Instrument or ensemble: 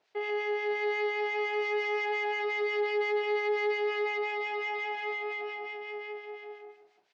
viola